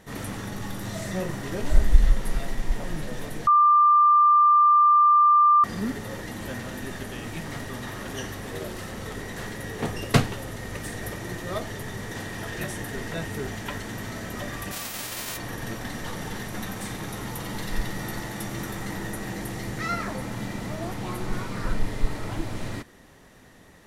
Field recording from Oslo Central Train station 22nd June 2008. Using Zoom H4 recorder with medium gain. Moving slowly around main concourse.
atmosphere, norway, norwegian, oslo, train-station